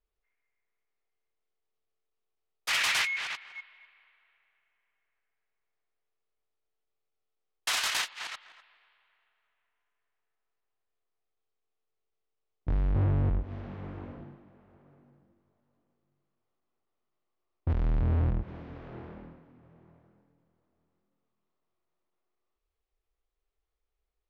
12 analog sounding impacts. Made with Monark & Dub Machines in Ableton Live.